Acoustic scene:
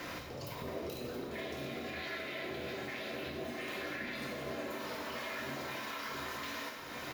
restroom